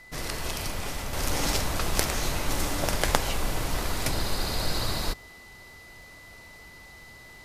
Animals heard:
Pine Warbler